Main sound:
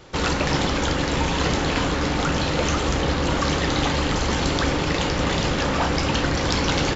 pump